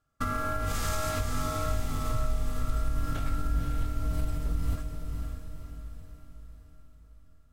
I've Always been fasscinated of vibrations, from Earth quakes to tiny rubber rings. I have been studying latex vibrating. I found a reort on latex as long ago as to a German University Year 1895! You'll get examples later. The beautifl singing steel bar was for book shelves. All my sources are from Daily things we all have around. By striking it on varying positions you got small Changes despte it was one and the same body.
construction, part, steel, vibrations